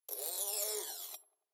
BS Scrape 22
metallic effects using a bench vise fixed sawblade and some tools to hit, bend, manipulate.